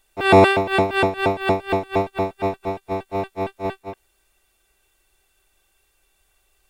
ADSR G Low 05
Part of my sampled Casio VL-Tone VL-1 collectionADSR programed Bass in G higher octave alternate arp